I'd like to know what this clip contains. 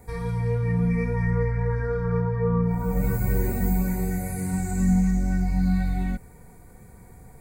suspense melody based in the mode of myxolydian#11.